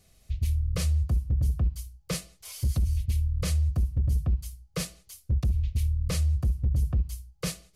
oldskoolish 90bpm
90 bpm oldskoolish hiphop beat, nice and fat with a flat baseline, done by me around 2001.
breakbeat, 90bpm, hiphop, old-skool, fat, loop, hard